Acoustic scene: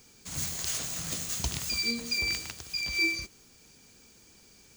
elevator